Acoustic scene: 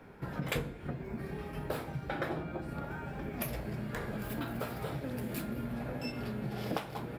cafe